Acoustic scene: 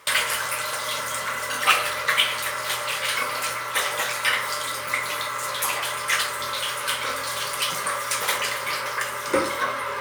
restroom